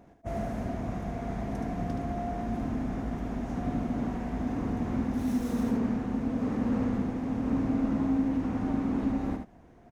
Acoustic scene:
subway